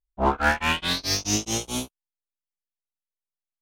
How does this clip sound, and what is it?
Transformers transformation sound like, creating in serum